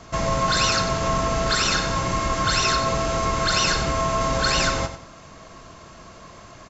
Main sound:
slide rail